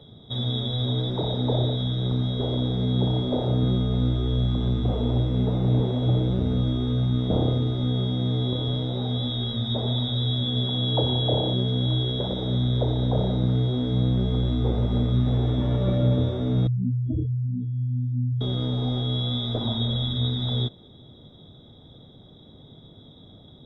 Dark Drone 2
A spooky synth drone for ambience. Long enough to be cut down to a desired length, but simple enough that you could probably find a good looping point if you need it longer.
Ambience, atmosphere, background, bass, cinematic, dark, deep, digital, drone, electronic, horror, melodic, music, musical, rhythmic, sci-fi, soundtrack, spooky, stab, sting, suspense, synth, synthesized, synthesizer